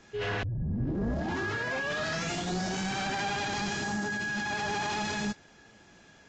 8-LCR-SFX
A Morphagene reel with 8 splices, each with 3 sounds panned left, centre and right